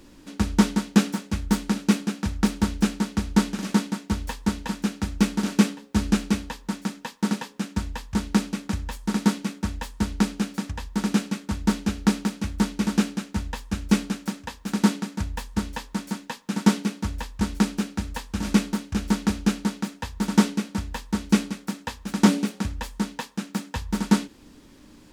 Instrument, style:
drum kit, latin